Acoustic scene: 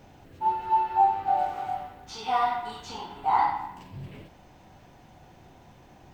elevator